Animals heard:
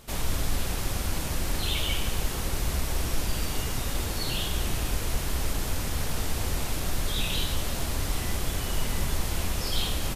Hermit Thrush, Red-eyed Vireo